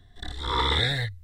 low.arc.03
daxophone, friction, idiophone, instrument, wood